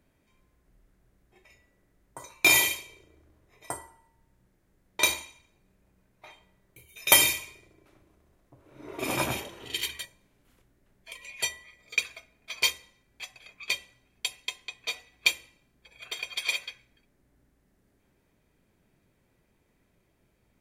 What It Is:
Dropping fork on a plate.
Dropping a utensil on a plate.